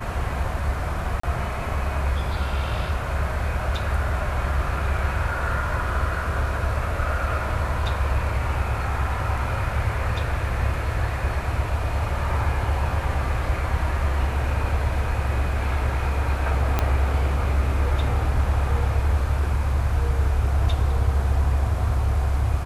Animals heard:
Red-winged Blackbird